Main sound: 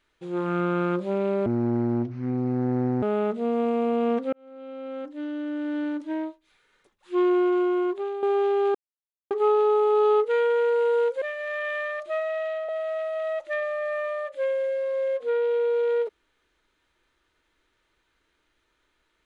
saxophone